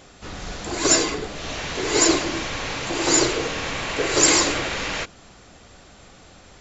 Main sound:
slide rail